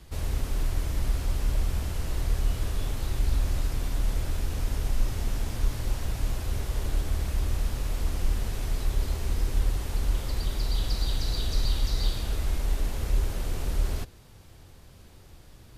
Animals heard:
Ovenbird